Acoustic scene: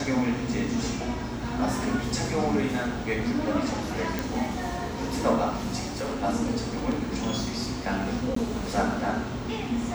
cafe